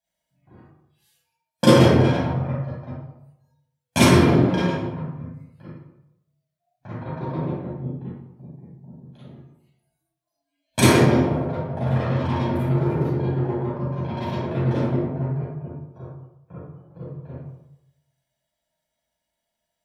Bol lancé et qui roule sur bois
A bowl throw on a wood floor, and roll on the floor
Un bol lancé sur un parquet en bois qui y roule ensuite
Recorded with a ZOOM H2N - Cleaned
bol, lancer, choc, wood, roule, bowl, vaiselle, roll, sol, throw, bois, floor